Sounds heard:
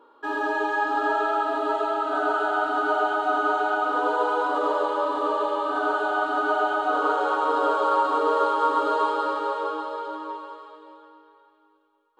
singing, musical instrument, human voice, music